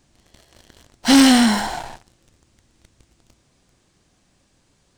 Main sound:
sigh